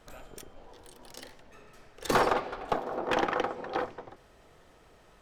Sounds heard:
coin (dropping), domestic sounds and home sounds